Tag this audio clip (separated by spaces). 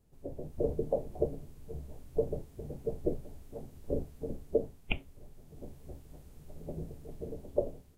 strange attic vent odd field-recording noise weird house bathroom rattling ceiling fan